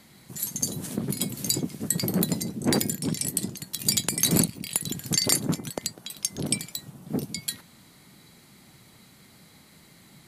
Wind chimes
chimes, night, wind, wind-chimes